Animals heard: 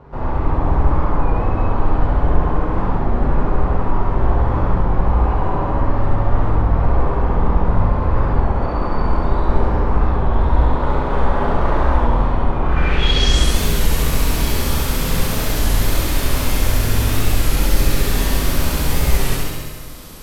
Black-and-white Warbler, Black-throated Green Warbler, Hermit Thrush, Ovenbird